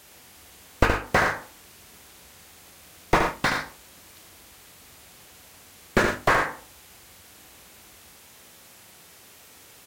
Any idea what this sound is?
handclaps sounds. Raw sound so you can tweak as much as you like. Recorded with Rode videomicNTG.
handclaps, hands, human-sounds